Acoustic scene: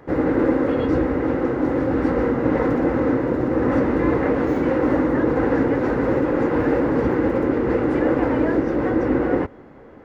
subway